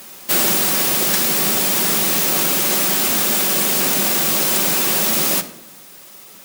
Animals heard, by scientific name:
Chorthippus mollis